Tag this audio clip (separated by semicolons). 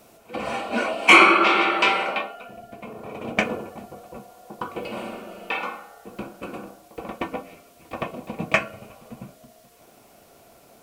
echo; enormous; gigantic; hand; impulse